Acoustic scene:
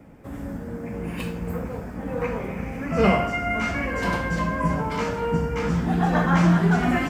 cafe